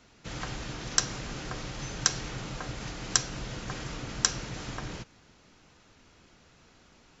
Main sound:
valve